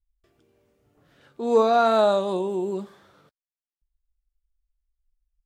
voice sample of a backing session singer person friend of mine who was messing about and i liked it so i used it
used a se electronics se2200a, no pop shield
aah, backing, sample, voice, yeh